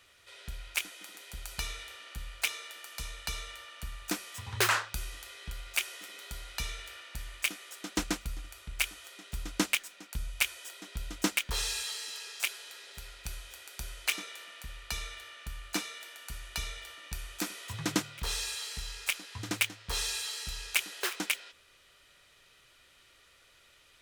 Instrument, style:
drum kit, blues